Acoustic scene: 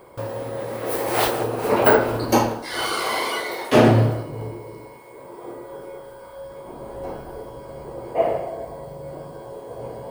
elevator